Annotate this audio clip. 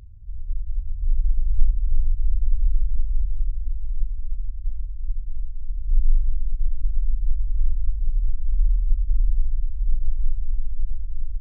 recording of highway vibrations through the earth. Microphone was
placed on a resonating panel under a highway overpass, the element was
covered with heavy damping material. Processed with lowpass filters via
cambridge eq. Recorded with a Rode Nt-4 microphone, Sound Devices MixPre preamp into a Sony Hi-Md recorder.